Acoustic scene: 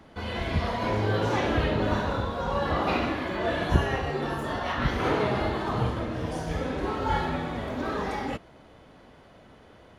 crowded indoor